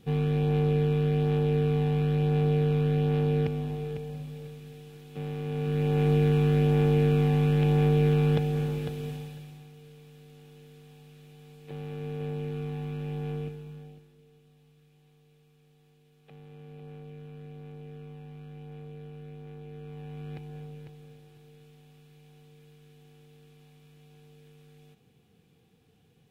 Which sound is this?
Distorted guitar rumble.
Recorded on band repetition.
We recorded our compositions to listen it by side. This is just some rumbles on the start and end of records.
electric, rumble